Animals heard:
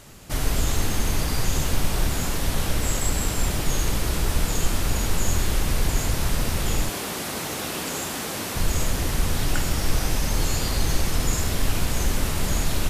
Black-throated Green Warbler, Golden-crowned Kinglet